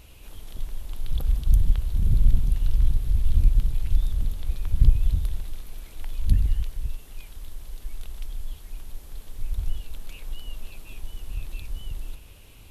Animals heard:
Red-billed Leiothrix